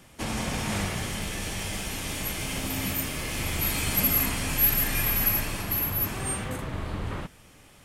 Faulty truck arives at furnace depo
Note: first attempt at a decent sound effect. A faulty truck arrives and stops at the foundry, it appears that the truck had a length of wire stuck on one of its axles. Enjoy, recording equipment used, zoom H4N Pro, onboard microphones 120 degrees.
arrives, depo, faulty, field-recording, furnace, fx, industrial, metal, noise, sound-effect, truck, wire